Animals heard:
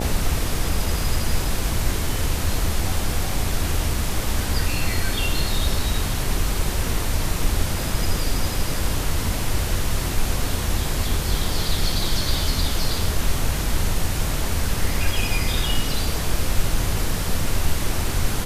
Broad-winged Hawk, Dark-eyed Junco, Ovenbird, Swainson's Thrush